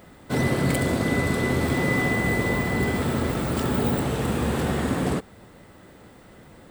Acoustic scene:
street